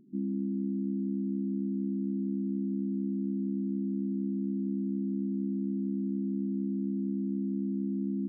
test signal chord pythagorean ratio